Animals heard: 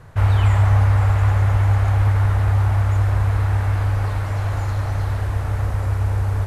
Northern Cardinal